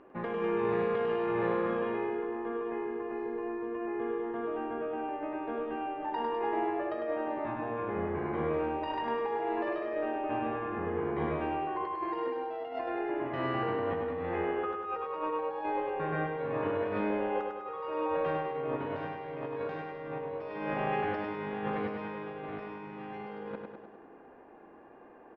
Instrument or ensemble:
solo piano